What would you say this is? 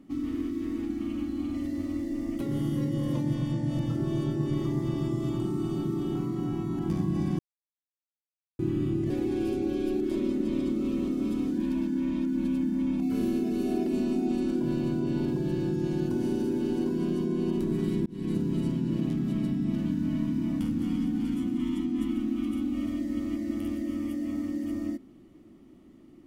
ambient electronic drones
ambient, electronic, drones